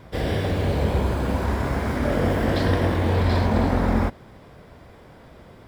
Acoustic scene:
residential area